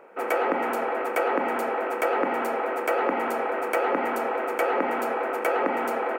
Space Tunnel 8
loop, processed